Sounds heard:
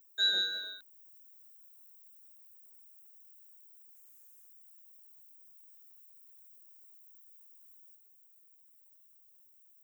bicycle, vehicle